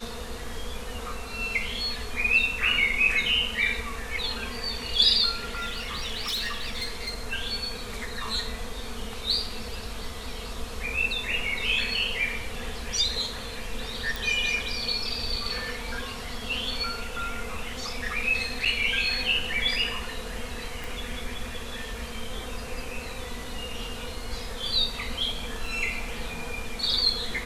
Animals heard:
Hawaii Amakihi, Iiwi, Red-billed Leiothrix